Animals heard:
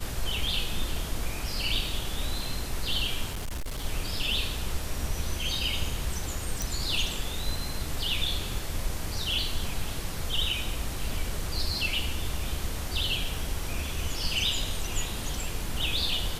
Black-throated Green Warbler, Blackburnian Warbler, Eastern Wood pewee, Red-eyed Vireo